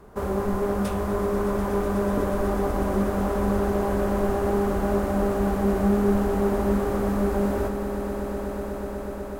Ominus machine sound
Recorded from my hotel window in Handan China very late at night. This sound woke me up and I had to record it. I could see this spotlight in the distance but could not see the machine that was making it.
horror, large